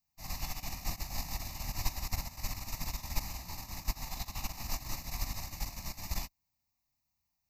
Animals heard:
Red-eyed Vireo